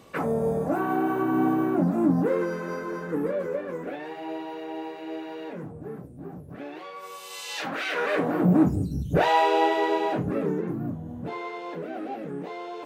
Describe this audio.
manipulated pluggo2
loop, sound, synth, test, vst